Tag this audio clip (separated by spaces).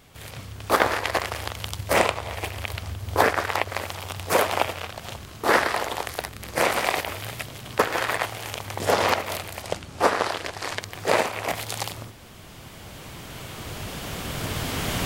going gravel grit Steps stones walk walking